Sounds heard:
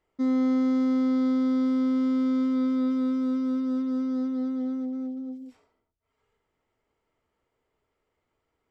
wind instrument and woodwind instrument, musical instrument, music